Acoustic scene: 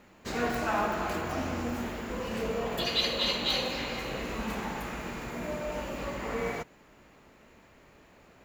subway station